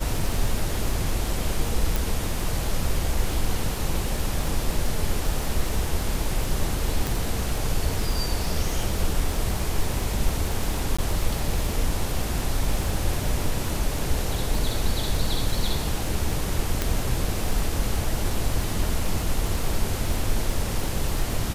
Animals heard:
Black-throated Blue Warbler, Ovenbird